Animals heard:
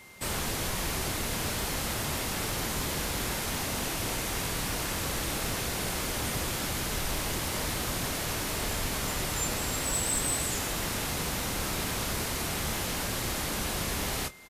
Golden-crowned Kinglet